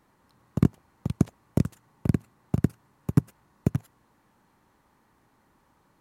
fingers tapping hard surface